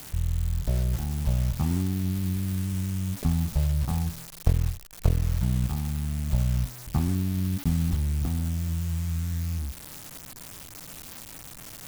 a little funky hip hop bass